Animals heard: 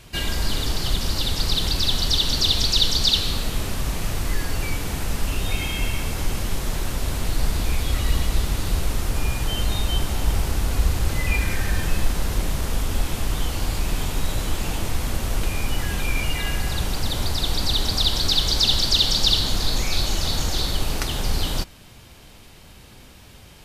Eastern Wood pewee, Ovenbird, Wood Thrush